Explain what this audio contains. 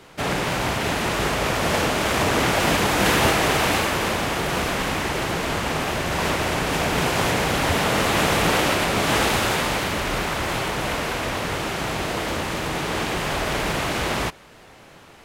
#SOUNDSCAPE
Storm in Vernazza [Italy, 2020-04-10] - recording of the Ligurian Sea taken in Vernazza one of the villages that make up the Cinque Terre.
Sztorm w miejscowości Vernazza [Włochy, 2020-04-10] - nagranie wzburzonego Morza Liguryjskiego u wybrzeża Vernazzy, jednego z pięciu malowniczych miasteczek składających się na Cinque Terre.
coast-path, Europe, waves, storm